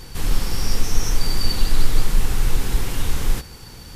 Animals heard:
Black-throated Green Warbler